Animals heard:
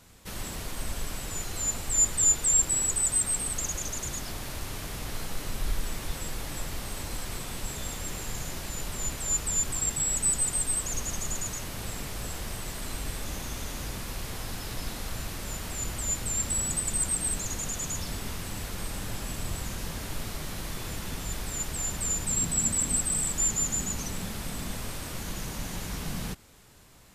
Golden-crowned Kinglet, Hammond's Flycatcher, Mountain Chickadee, Yellow-rumped Warbler